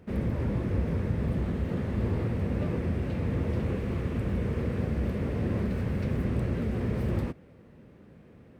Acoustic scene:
subway